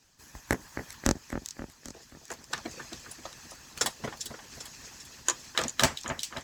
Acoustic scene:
kitchen